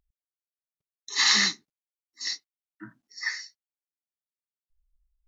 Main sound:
sniff